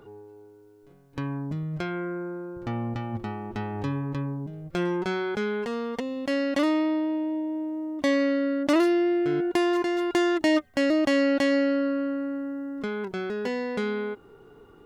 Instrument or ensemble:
acoustic guitar